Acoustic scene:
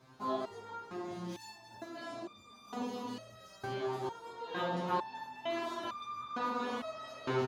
cafe